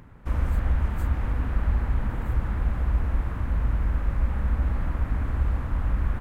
jardin turia medianoche junio 4 00h30 binaural
Soundscape recording made from the center of the Turia Garden in Valencia after midnight. The traffic flows around the garden and there is a constant change with the moving sounds of cars, motorbikes, some sirens, trucks.
Recorded with head-worn binaural Soundman OKM microphones.
park, binaural, urban, city, midnight, city-park, turia-garden, soundscape, traffic